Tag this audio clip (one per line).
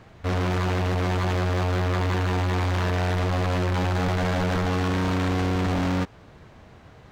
noise
stretch
time